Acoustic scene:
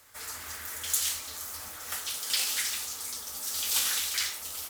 restroom